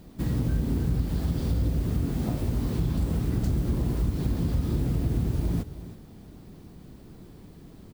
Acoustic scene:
residential area